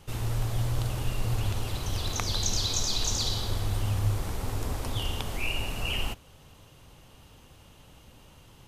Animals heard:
Ovenbird, Scarlet Tanager